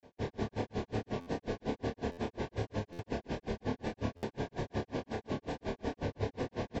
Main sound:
fan